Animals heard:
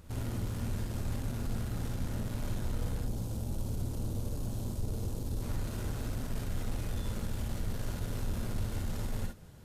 Hermit Thrush